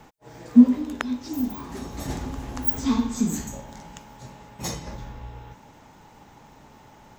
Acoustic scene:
elevator